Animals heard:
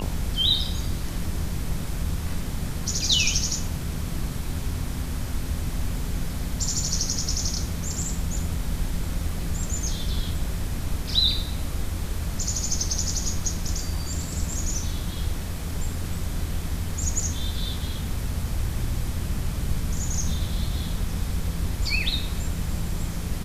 Black-capped Chickadee, Blue-headed Vireo